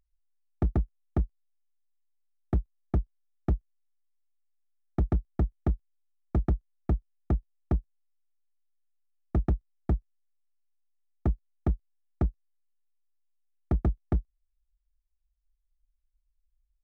Trap Kick, 110 BPM
Kick, Trap, Hard